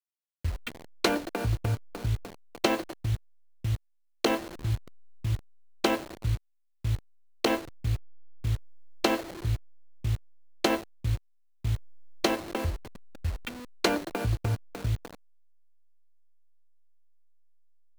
This loop was created with propellerhead reason.
Delay, Drums, Dub, Organ, Loop, Bass, Skank